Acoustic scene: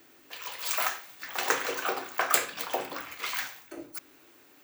restroom